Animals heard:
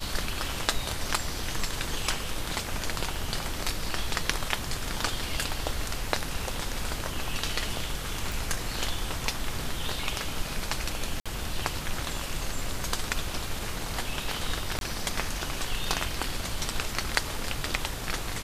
Black-throated Blue Warbler, Blackburnian Warbler, Ovenbird, Red-eyed Vireo